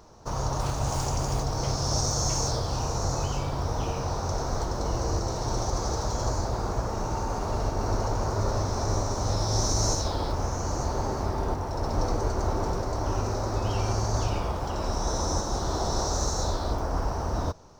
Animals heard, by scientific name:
Magicicada cassini